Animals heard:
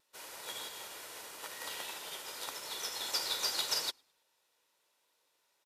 Blue-headed Vireo, Hermit Thrush, Ovenbird